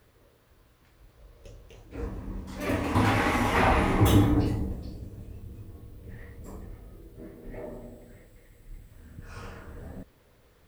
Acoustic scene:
elevator